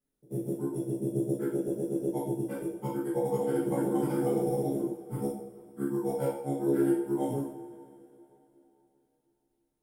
granular synthesizer tibetan monk
This is a processed waveform of tibetan monk. I made it with fruity loops granulizer. Enjoy :)
freaky, synth, synthesis, sfx